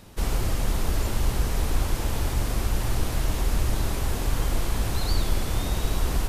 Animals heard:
Eastern Wood pewee